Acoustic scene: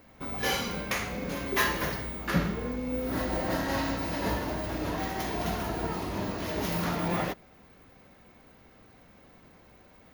cafe